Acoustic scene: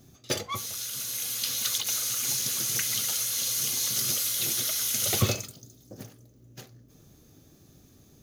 kitchen